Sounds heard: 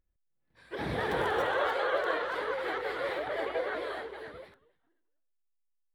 chuckle and chortle, laughter, human voice